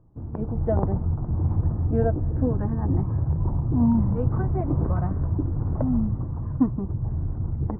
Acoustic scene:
car